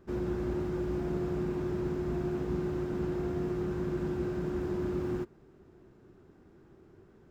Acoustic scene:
subway